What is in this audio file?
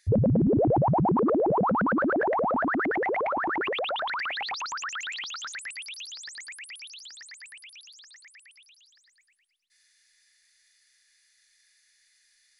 ARP Odyssey bubbles 2
ARP Odyssey percolating sound, starts at mid frequency and climbs into the aether.